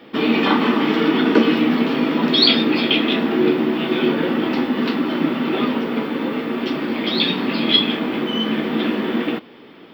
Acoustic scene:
park